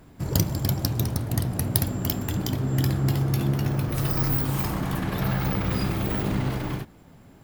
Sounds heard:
motorcycle, motor vehicle (road), vehicle